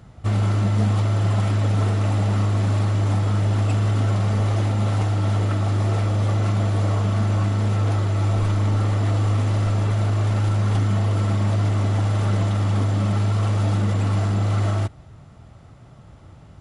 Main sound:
ship or boat